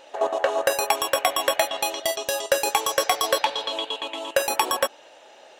Outro-10-EP
130, 130-bpm, 130bpm, closing, college, creative, end, ending, film, finale, free, movie, music, outro, pattern, production, school, sequence, strings, work, works